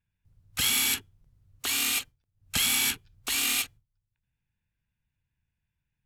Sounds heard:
camera, mechanisms